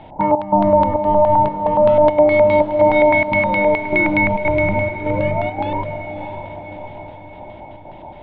Ds.ItaloW.TrumpeterGirl.4
desperate call for Help. S.O.S.